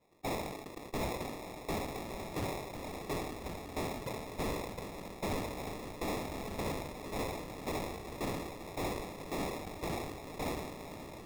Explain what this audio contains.
Bucket Of Scrap Metal Rattles
Bang, Boom, Crash, Friction, Hit, Impact, Metal, Plastic, Smash, Steel, Tool, Tools